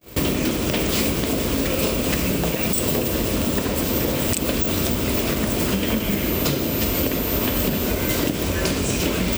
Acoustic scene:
subway station